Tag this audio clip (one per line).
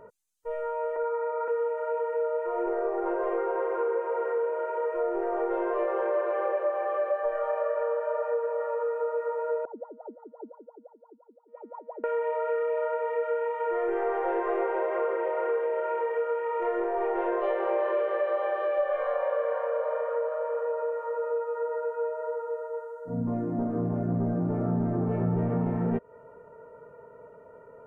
atmospheric
callsign
synth